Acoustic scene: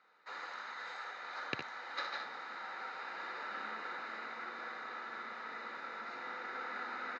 bus